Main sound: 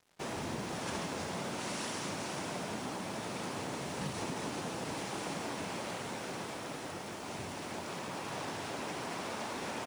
waves